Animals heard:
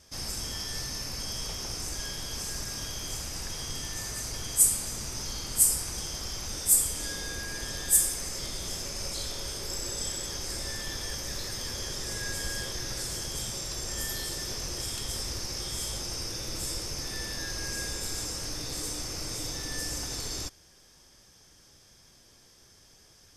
Cinereous Tinamou, Little Tinamou